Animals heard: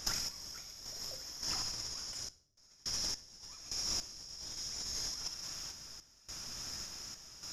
Russet-backed Oropendola